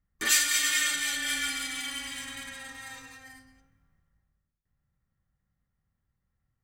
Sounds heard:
screech